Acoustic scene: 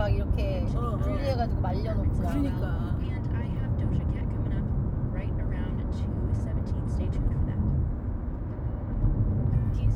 car